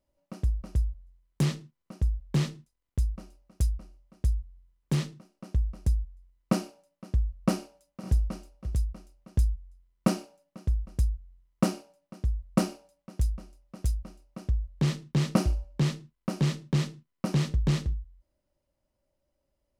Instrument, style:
drum kit, hiphop